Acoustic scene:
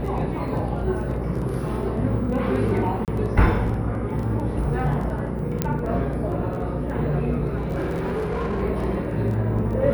cafe